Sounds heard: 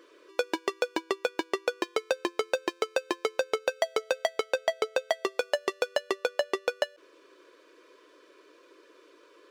ringtone, telephone, alarm